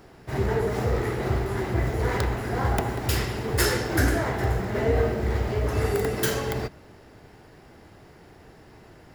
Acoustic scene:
crowded indoor